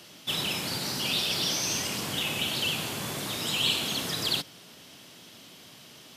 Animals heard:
Black-throated Blue Warbler, Black-throated Green Warbler, Eastern Wood pewee, Ovenbird, Red-eyed Vireo